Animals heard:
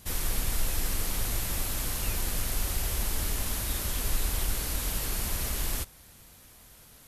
Eurasian Skylark